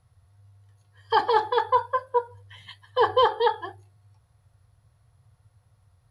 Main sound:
laughter